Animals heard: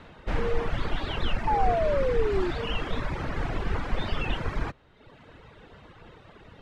Mourning Dove, Red-eyed Vireo